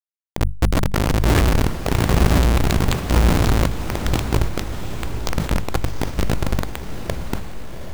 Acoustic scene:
park